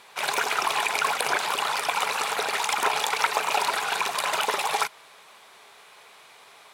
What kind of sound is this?
Small stream around 800 feet above sea level, mountain above is around 1200 feet the water is about to travel through the rest of the trees before dramatically down to the sea in an extreme angle.
field-recording, stream, water